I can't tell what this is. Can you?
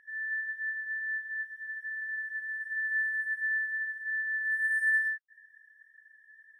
glass pad A
Applied Hourglass to glass-bowing sounds.